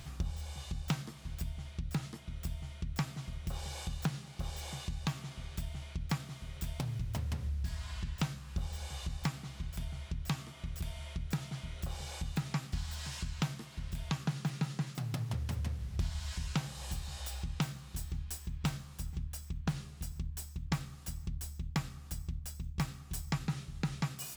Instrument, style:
drum kit, rock